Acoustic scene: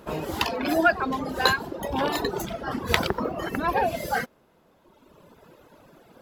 crowded indoor